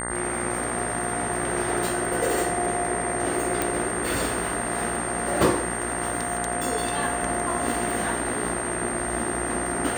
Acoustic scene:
cafe